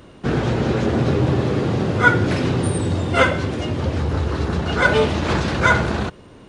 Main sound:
dog bark